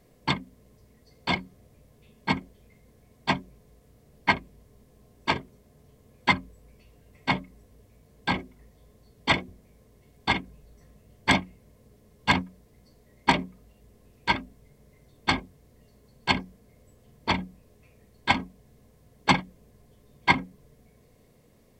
Contact mic recording of a clock.